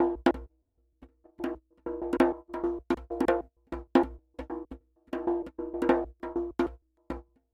djembe grooves fanga3 120bpm
This is a basic Fangarhythm I played on my djembe. Recorded at my home.
africa, djembe, drum, ghana, percussion, rhythm